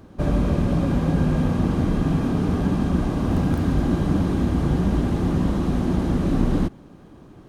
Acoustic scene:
subway